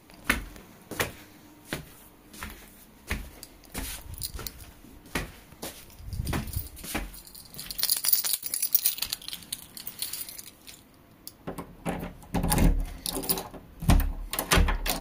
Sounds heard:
door open close, footsteps, keychain